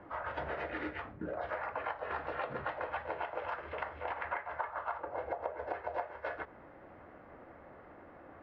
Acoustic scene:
restroom